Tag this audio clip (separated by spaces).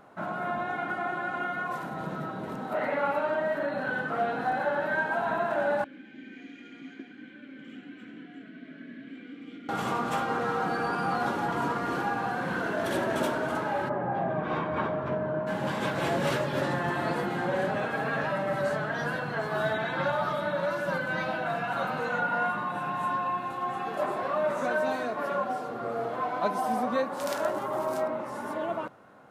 environment field-recording Grandbazaar street tram